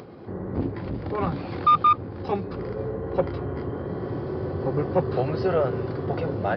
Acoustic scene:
car